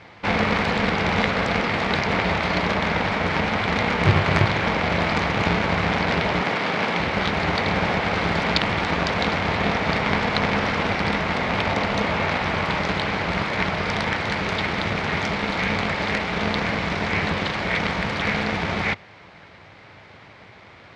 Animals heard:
Mallard, unidentified bird